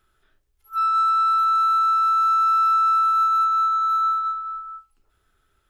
Part of the Good-sounds dataset of monophonic instrumental sounds.
instrument::flute
note::E
octave::5
midi note::64
good-sounds-id::138